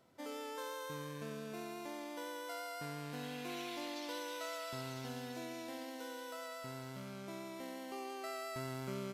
arpegio01 loop
A simple chiptune arpeggio sound of reminiscence.
8bit, arpeggio, loop, reminiscence, synth